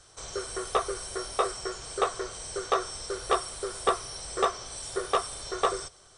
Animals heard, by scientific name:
Boana faber